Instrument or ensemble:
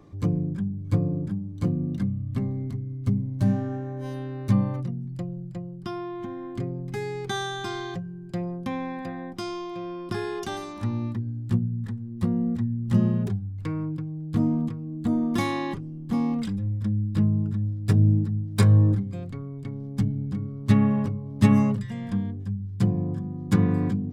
acoustic guitar